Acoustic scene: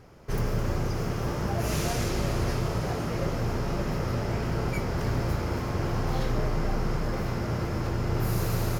subway